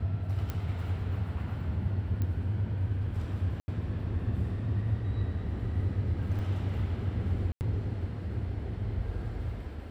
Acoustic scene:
subway station